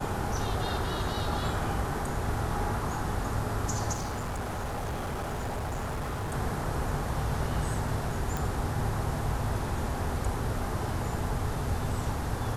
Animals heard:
Black-capped Chickadee